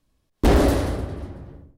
S021 Metal Impact Mono
Rally car colliding with a metal surface
Impact, Collision, Metal